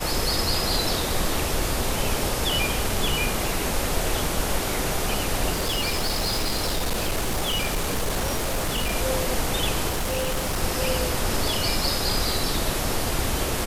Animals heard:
American Robin, Mourning Dove, Yellow-rumped Warbler